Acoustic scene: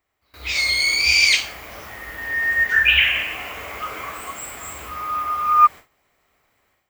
park